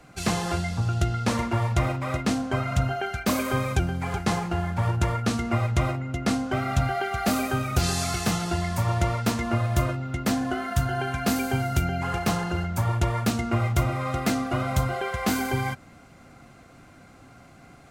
Loop EndlessCorridor 04
A music loop to be used in storydriven and reflective games with puzzle and philosophical elements.
Philosophical, Puzzle, Thoughtful, game, gamedev, gamedeveloping, gaming, indiedev, indiegamedev, loop, music, videogames